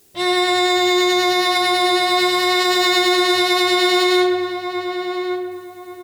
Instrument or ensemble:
cello